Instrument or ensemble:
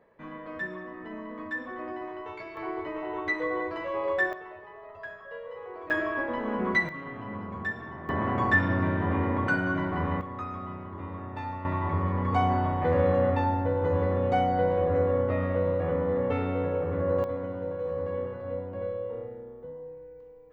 solo piano